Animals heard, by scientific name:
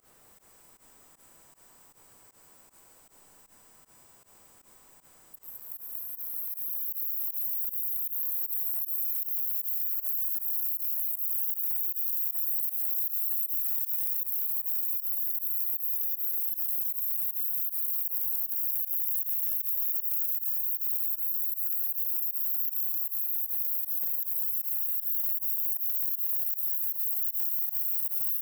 Pycnogaster jugicola